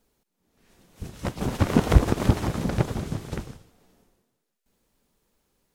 Large bird wing flutter
Sound effect of large flapping bird wings, created using Foley technique with satin cloth. Recorded with Sennheiser MKE 600 mic.
soundeffect, sounddesign, sfx, fx